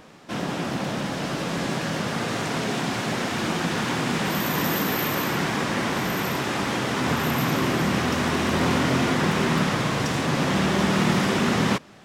Monophonic's Capture of Rain in Paris with a lot of circulation cars/bus/etc...